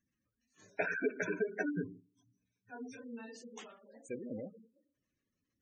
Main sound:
cough